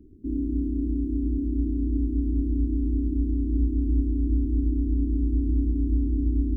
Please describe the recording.
Multiple sounds, some very different, all produced by the same Analog Box circuit. It was a final and closest (I think) attempt to recreate the Star Trek (original series) ship's phaser sound. By changing the frequencies of some of the oscillators (etc.) you can get very different sounding noises out of it. Interestingly, I think this sort of proves (to me, anyway) that multiple different sound effects from ST:TOS were done using the same mechanism, though perhaps with different filters and so on in addition to changing frequency settings. So this is a long-ish sampling from just one such circuit with some phaser-like sounds, some weird sci-fi mechanism sounds, a couple of which bearing some resemblance to the Star Trek astrogator sound, and some lower-pitched ship ambiance or engine types of sounds. When the pitch slowly changes, that is probably from me interacting with the control knobs during recording.
abox, mechanism, phaser, sci-fi, star-trek